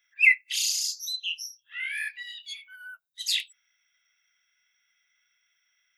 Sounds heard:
bird, wild animals, animal